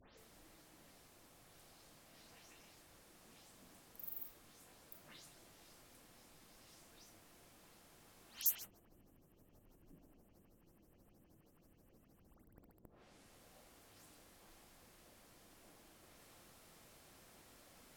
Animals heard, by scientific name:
Platycleis affinis